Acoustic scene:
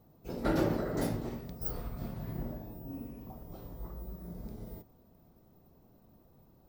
elevator